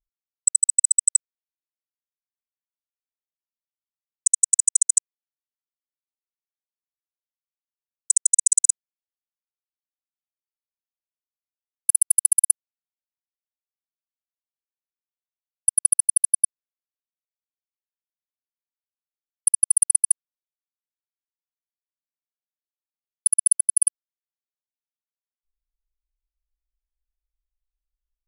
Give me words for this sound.
UI sounds pt1
A sound inspired from some technological/science fictional UI interface.
Sounds are created using SuperCollider programming language and FM technique.